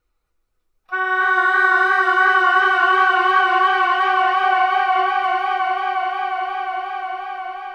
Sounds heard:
wind instrument and woodwind instrument, musical instrument, music